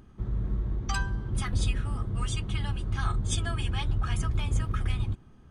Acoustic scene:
car